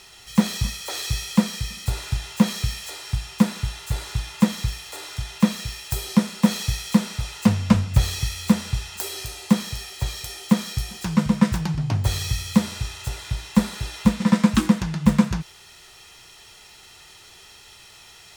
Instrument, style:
drum kit, rock